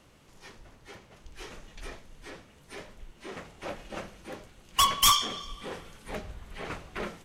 CHATHAM DOCKYARD STEAM TRAIN
Steam Train at Chatham Dockyards
chatham, dockyards, steam, train